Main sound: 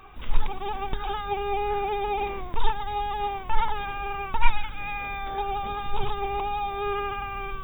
mosquito